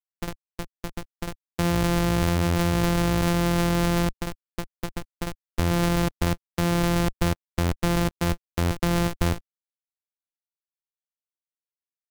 A loopable 8bit nes-soundfonted(?)